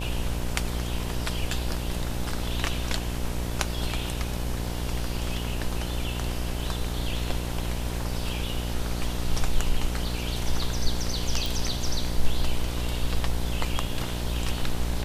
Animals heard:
Ovenbird, Red-eyed Vireo